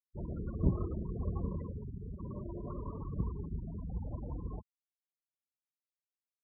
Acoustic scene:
residential area